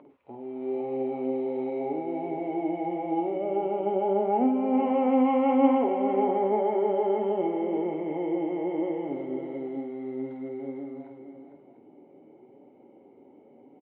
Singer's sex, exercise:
male, arpeggios